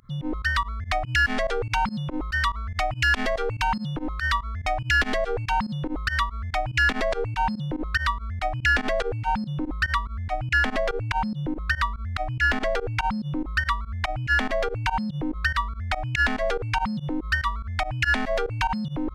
Unused Sequence that I recorded using my modular analog synth
modular, sequence